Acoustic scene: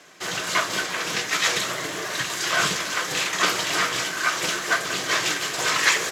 kitchen